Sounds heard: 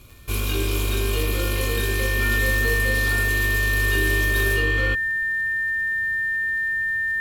coffee machine, phone ringing, running water